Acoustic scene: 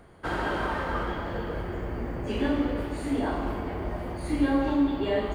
subway station